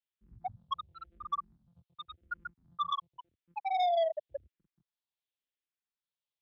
fire truck short good w horn
New York City firetruck with sirens and horns in traffic.
FDNY, firetruck, horns, siren